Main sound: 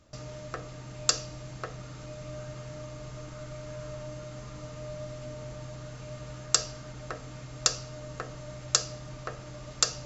valve